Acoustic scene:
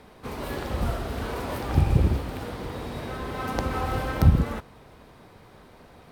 subway station